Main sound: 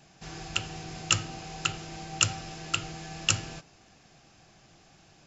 valve